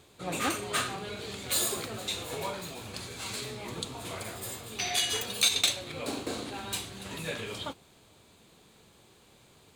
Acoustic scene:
restaurant